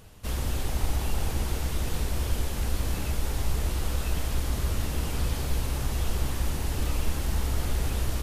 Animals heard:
Hairy Woodpecker, Red-eyed Vireo